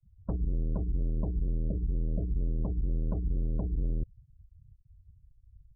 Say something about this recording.
Propellerheads Reason
rv7000
3 or 4 channels, one default kick, others with reverb or other fx.